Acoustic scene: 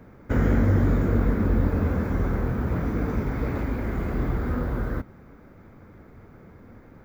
residential area